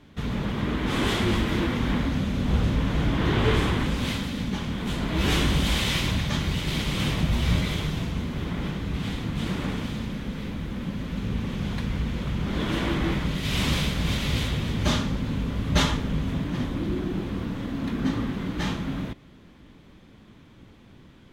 Wind and rain during taifun
Wind and rain recorded with ZOOM H2N in my appartment during a taifun in Yokohama.
taifun, rain, wind, field-recording, japan